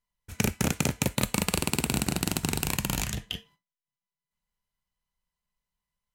Hollow tube zipper sound
zipper, zip, plastic, along, nails, zipping, rattle, ridges, unzip, sliding